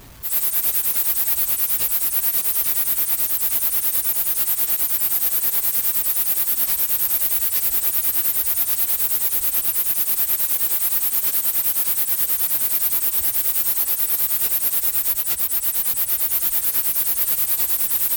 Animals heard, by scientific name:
Decticus verrucivorus